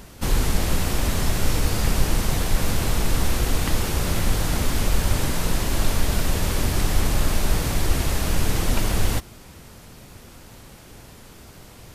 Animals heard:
Black-throated Green Warbler